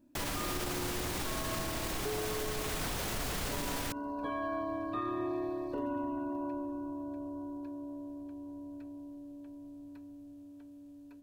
I put my recorder in a grandfather clock and waited the half-hour chime. Sorry, I don't have more sound recordings about hours.
Recorded with Tascam DR-100MKII
Use my files wherever you want and however you want, commercial or not. However, if you want to mention me in your creations, don't hesitate. I will be very happy ! I would also be delighted to hear what you did with my recordings. Thanks !